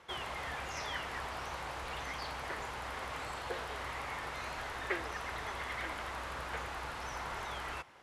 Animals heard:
Eastern Kingbird, Northern Cardinal